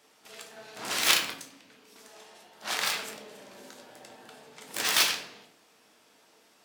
Sound produced when we read and browse a newspaper. This sound was recorded in the library of UPF.